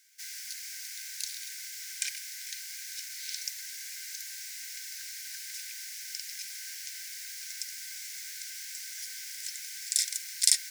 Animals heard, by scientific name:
Poecilimon nonveilleri